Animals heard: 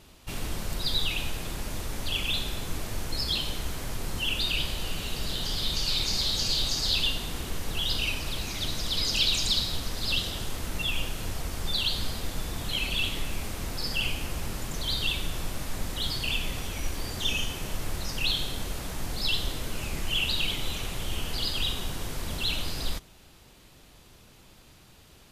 Black-throated Green Warbler, Eastern Wood pewee, Ovenbird, Red-eyed Vireo, Scarlet Tanager